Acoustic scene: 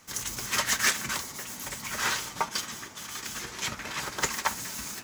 kitchen